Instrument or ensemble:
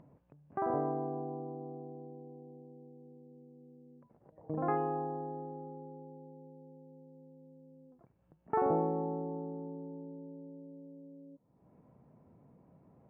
electric guitar